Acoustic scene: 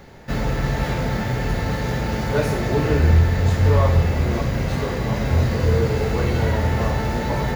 cafe